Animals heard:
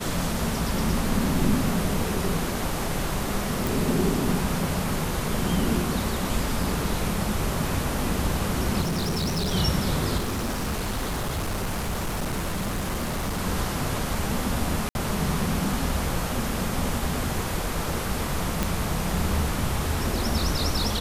Fox Sparrow, MacGillivray's Warbler